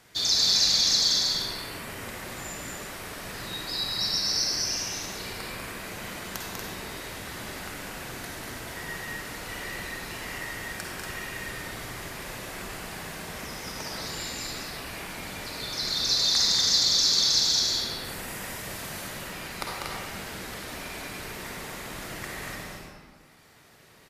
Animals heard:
Black-throated Blue Warbler, Blue Jay, Brown Creeper, Chestnut-sided Warbler, Ovenbird